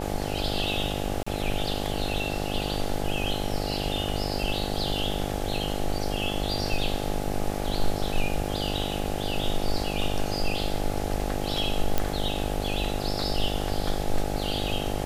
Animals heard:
Red-eyed Vireo